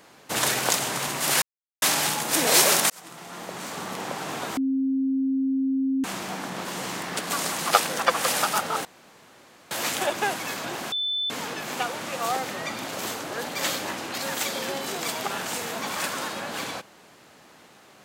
Park ambiance
This was recorded in a park in Westminster London
London, Countryside, Park, Public, Field-Recording, Duck, Ducks, Country, Ambiance, Pond, Atmosphere, Lake, Birds